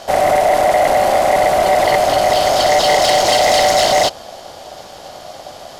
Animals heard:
Ovenbird, Red-eyed Vireo